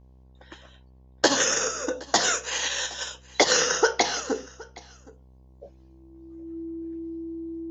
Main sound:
cough